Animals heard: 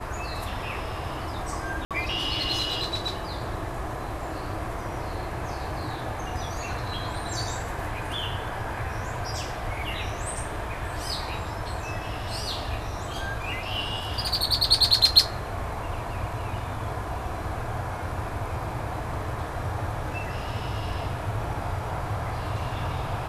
Baltimore Oriole, Gray Catbird, Red-winged Blackbird